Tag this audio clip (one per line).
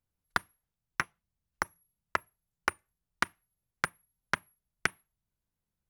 rock-break
rock-hammer